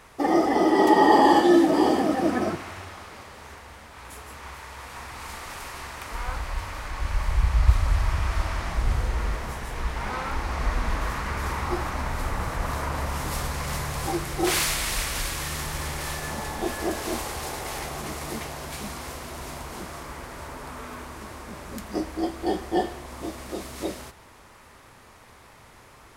Monos Aulladores - Howler monkeys
A group of howler monkeys hanging on the trees near a street.
Un grupo de monos aulladores sobre los árboles frente a una carretera.
rainforest, street, tropical, monkeys, monkey, rain-forest, jungle, animal